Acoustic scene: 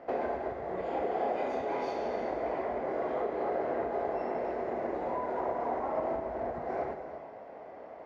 subway station